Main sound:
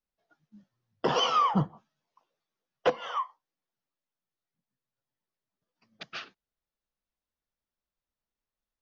cough